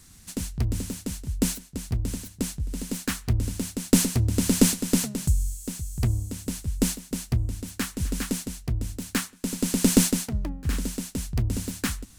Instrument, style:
drum kit, latin